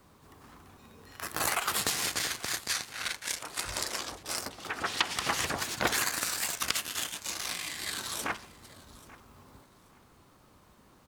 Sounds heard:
tearing